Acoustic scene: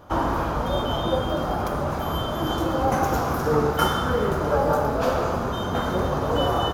subway station